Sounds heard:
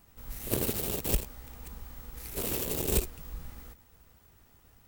domestic sounds and home sounds